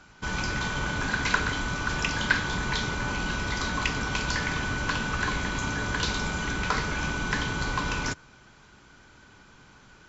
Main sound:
pump